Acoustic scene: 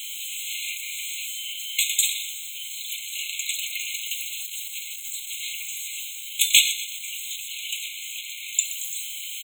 kitchen